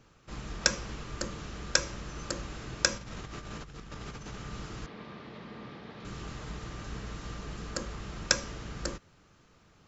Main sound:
valve